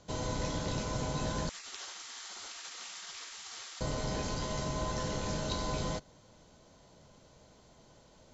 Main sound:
pump